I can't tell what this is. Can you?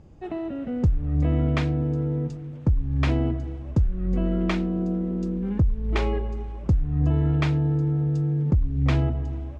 Track: 51
Genre: Lo-Fi
If you want to support me it would be a big thanks.
Thanks to: chgrasse
Lol the pluck soo thin.